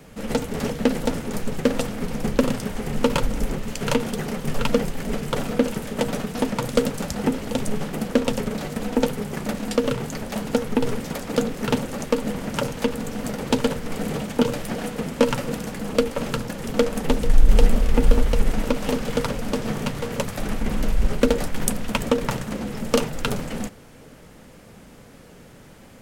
Kalgoorlie Rain for Coral
The rhythm of rain recorded on the back porch of my sisters house in Kalgoorlie. Why? Because she liked it.
Recorded with the Zoom H4. I tried several different mic positions to capture different sound textures and rhythms.
drops, rain